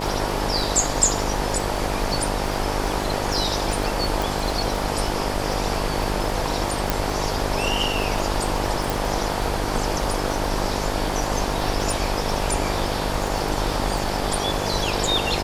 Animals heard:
Rufous-breasted Wren, Rufous-capped Warbler, Yellow-bellied Elaenia